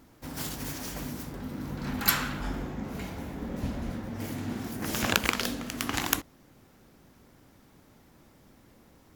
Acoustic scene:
restroom